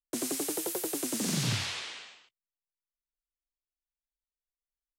Fill 2 170BPM
Snare drum fill mainly for use in Hardcore dance music but can be slowed down or sped up for other genres of electronic dance music
170bpm, drum, fill, snare